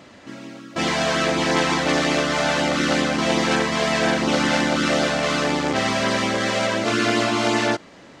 Solina Chords
Chords played on an Arp Solina String Ensemble.
Solina, Strings, analog, chords